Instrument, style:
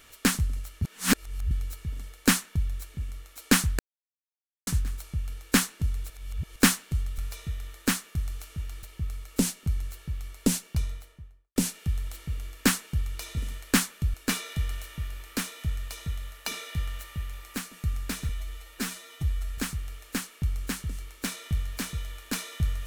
drum kit, latin